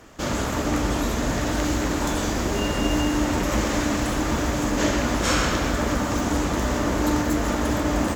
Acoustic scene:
subway station